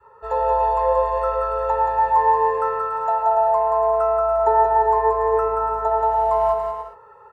a rose 130 ternary
A ternary spooky loop that could be used to create atmosphere or a track. It does not contain drums. It's a song I started to do but can't finish it.
130bpm, 6-8, creepy, fear, haunted, horror, loop, spectre, spooky, ternary